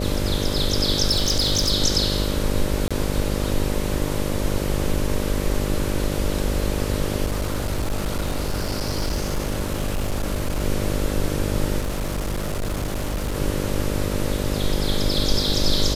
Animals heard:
Black-throated Blue Warbler, Ovenbird